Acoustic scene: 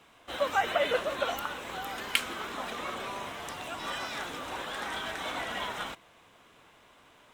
park